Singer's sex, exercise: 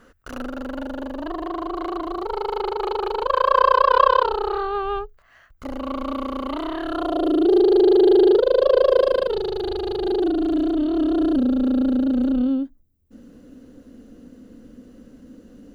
female, arpeggios